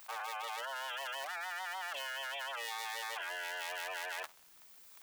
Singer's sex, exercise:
female, arpeggios